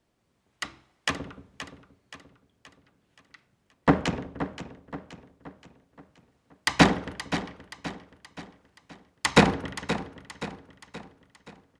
Cheap hollow wooden bathroom door, open and close
Hollow wooden door opening and closing
closing, opening